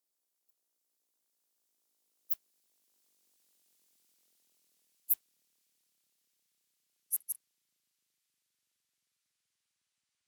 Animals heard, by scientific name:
Steropleurus andalusius